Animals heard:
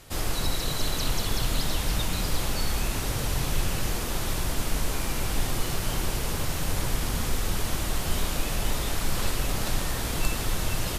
Blue-headed Vireo, Northern Waterthrush, Swainson's Thrush, Winter Wren